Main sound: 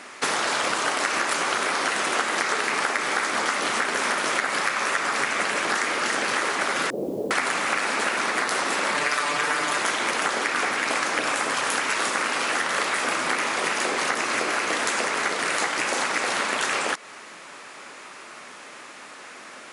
clapping